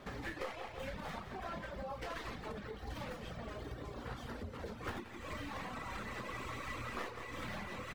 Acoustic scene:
cafe